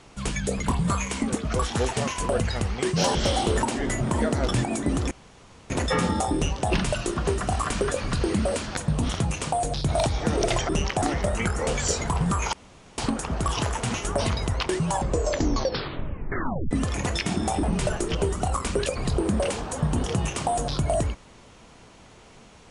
I created these perfect loops using my Yamaha PSR463 Synthesizer, my ZoomR8 portable Studio, Guitars, Bass, Electric Drums and Audacity.
All the music on these tracks was written by me. All instruments were played by me as well. All you have to to is loop them and you'll have a great base rhythm for your projects or to just jam with. That's why I create these types of loops; they help me create full finished compositions.
Backing, Bass, Beats, Blues, BPM, Classic, Country, Dub, Dubstep, EDM, Free, Grunge, Guitar, House, Jam, Keyboards, Loops, Music, Rap, Rock, Synth, Techno, Traxis